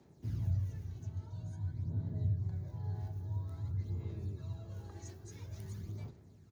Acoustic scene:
car